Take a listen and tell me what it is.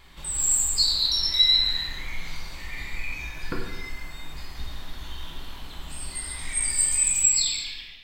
Forest [Chojnów Landscape Park, Poland, 2020-05-30] - recording of the forest soundscape with the singing birds.
Las [Chojnowski Park Krajobrazowy, Polska, 2020-05-30] - nagranie aury dźwiękowej lasu z śpiewem ptaków.
bird, birds, birdsong, field-recording, forest, nature, sound, spring